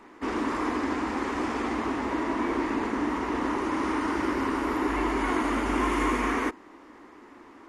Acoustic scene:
street